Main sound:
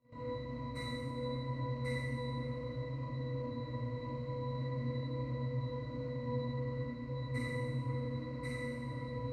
valve